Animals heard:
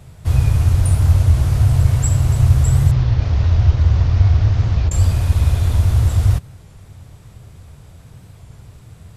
unidentified bird